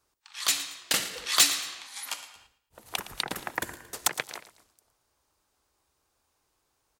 Several crossbows fire and the arrows hit a rocky surface.